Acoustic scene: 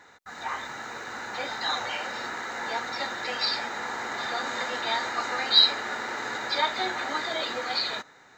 bus